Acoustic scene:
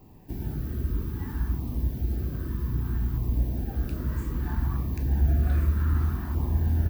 residential area